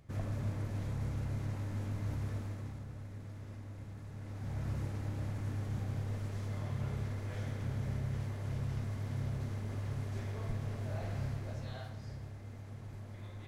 coffe machine motor
This sound is refered to the noise produced by the motor of a coffe machine.
campus-upf, coffe, machine, motor, noise